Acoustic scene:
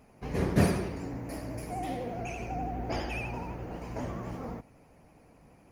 cafe